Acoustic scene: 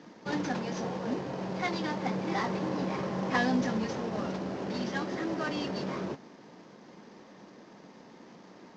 bus